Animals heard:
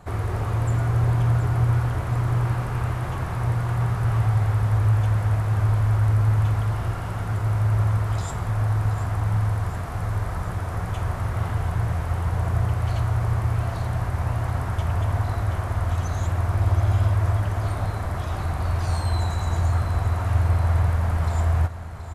Common Grackle